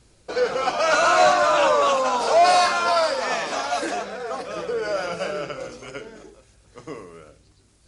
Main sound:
laughter